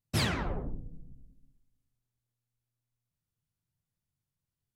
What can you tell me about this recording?
tape slow5
Pieces to create a tape slowdown effect. Recommend combining them with each other and with a record scratch to get the flavor you want. Several varieties exist covering different start and stop pitches, as well as porta time. Porta time is a smooth change in frequency between two notes that sounds like a slide. These all go down in frequency.
252basics, halt, porta, roland, screech, slow, stop, tape, xp-10